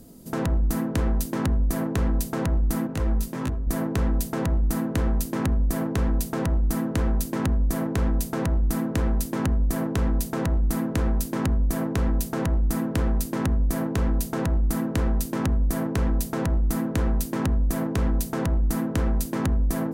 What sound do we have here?
DrumBass 80sUpdown Am 120BPM
Actually, it's a little bit of a sound package. But sharing is always good. My drum bass sounds can be used in house, nu-disco and dance pop projects. Obviously when I was listening, I felt that these sound samples were a bit nostalgic. Especially like the audio samples from the bottom of pop music early in the 2000s. There are only drum bass sound samples. There are also pad and synth sound samples prepared with special electronic instruments. I started to load immediately because I was a hasty person. The audio samples are quite lacking right now. There are not many chord types. I will send an update to this sound package as soon as I can. Have fun beloved musicians :)
nu-disco, club, loop, soundesign, house, rhytyhm, programmed, chord